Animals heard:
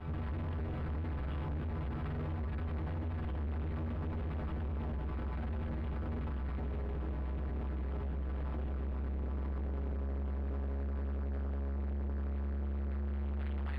Ovenbird